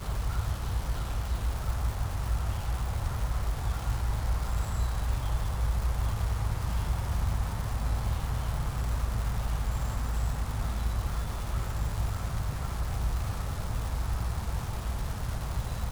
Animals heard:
Black-capped Chickadee, Cedar Waxwing